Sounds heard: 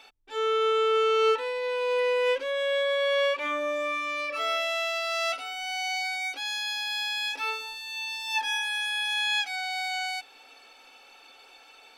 bowed string instrument, musical instrument, music